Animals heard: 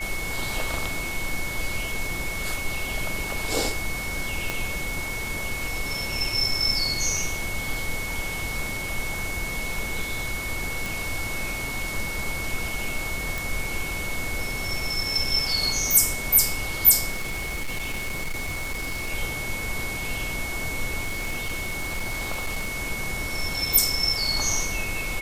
Black-throated Green Warbler, Eastern Chipmunk, Red-eyed Vireo